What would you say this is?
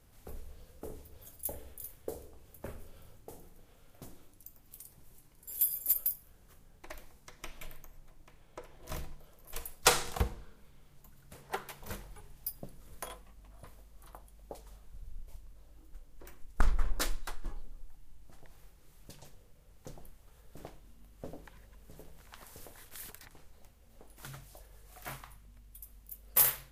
Coming Home 1
Entering my apartment. First I climb the stairs that lead from the street to the door that gives access to the staircase I share with 7 others and find my keys. I unlock the door and open it. I open the mailbox and take the eveningpaper out before closing it again. I climb the stairs to the third floor where I open the door to my apartment. I close it again and walk into my livingroom throwing the keys on the table. I wear those Clarks shoes with very soft soles and corduroy jeans. Recorded with an Edirol-R09.
body, footsteps, noise, stair-climbing